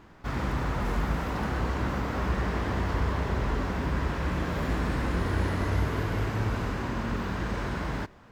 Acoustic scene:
street